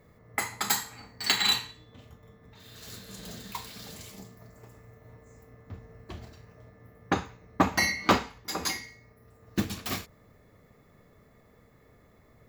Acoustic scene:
kitchen